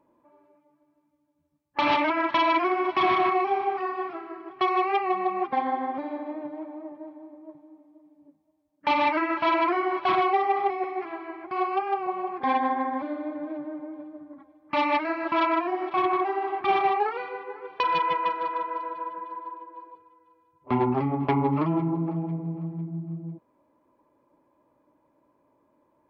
Rotary for rotate
Rotary style of effect with a simple laid back style of lick. Probably good to divide up and for a background piece. Different segments throughout the piece with some changes to the overall vine.
back, chill, delay, effects, electric, guitar, laid, moody, reverb, rotary, rotate, spooky, vibes